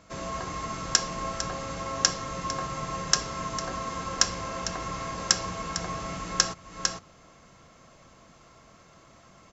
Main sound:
valve